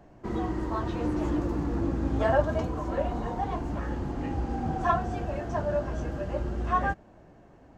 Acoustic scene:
subway